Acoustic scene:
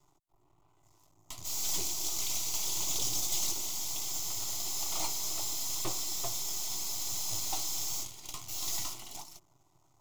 kitchen